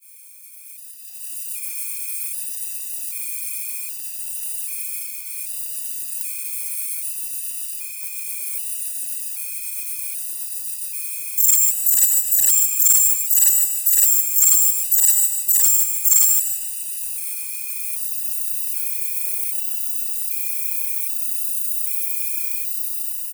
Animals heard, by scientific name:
Pholidoptera aptera